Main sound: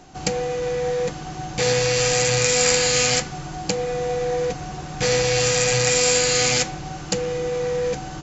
slide rail